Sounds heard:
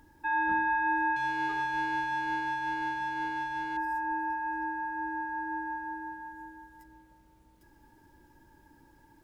musical instrument, music